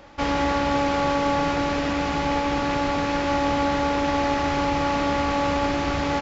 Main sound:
fan